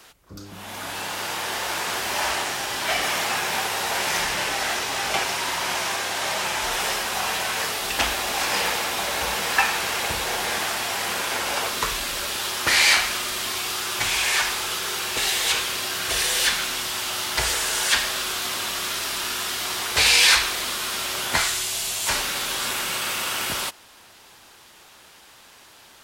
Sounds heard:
vacuum cleaner